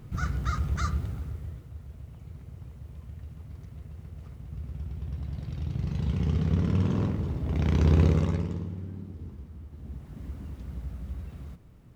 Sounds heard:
motorcycle, motor vehicle (road), vehicle